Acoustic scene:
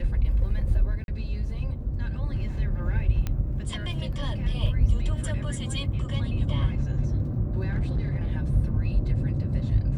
car